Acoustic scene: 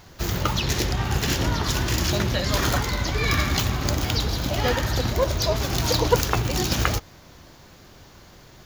park